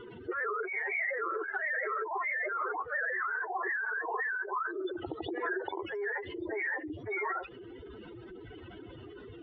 An early morning recording from the banks of the Rhine river in Eglisau Switzerland.
Biophonic invasion of the Marsh frog (Pelophylax ridibundus) that is taking over the area.
Croaking frogs
Birds singing
Swans landing and taking flight
fish jumping
Busy early wildlife down on the river